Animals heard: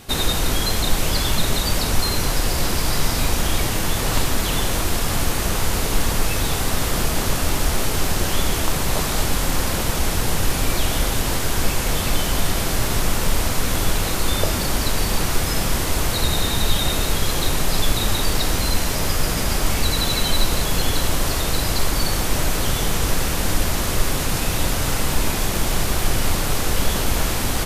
Blue-headed Vireo, Swainson's Thrush, Winter Wren